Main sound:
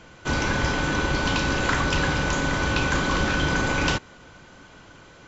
pump